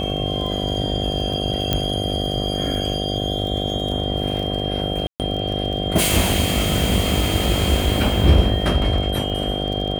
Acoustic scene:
subway